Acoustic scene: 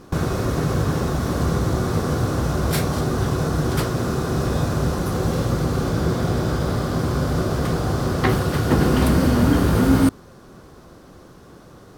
subway